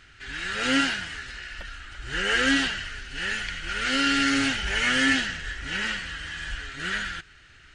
Sonido de una moto de nieve